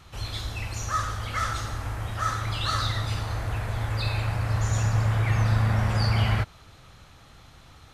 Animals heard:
American Crow, Gray Catbird